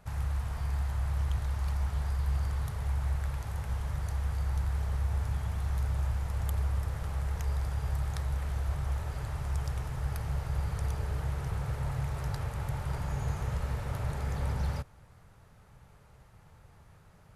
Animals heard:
Ovenbird